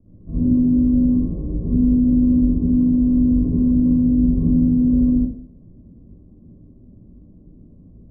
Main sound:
slide rail